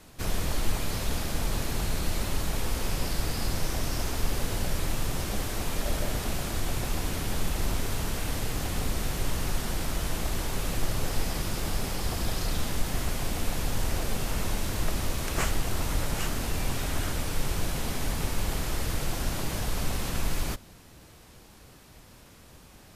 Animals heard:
Black-throated Blue Warbler, Pine Warbler